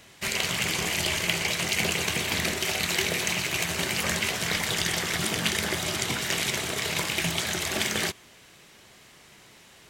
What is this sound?
Bath Tub Running Water
Running water filling up a bath tub.